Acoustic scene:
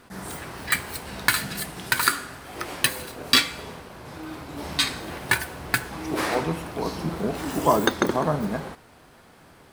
restaurant